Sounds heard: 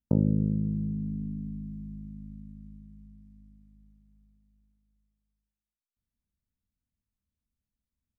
bass guitar, guitar, plucked string instrument, musical instrument, music